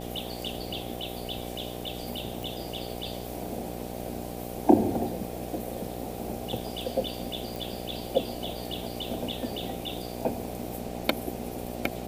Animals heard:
Gray Apalis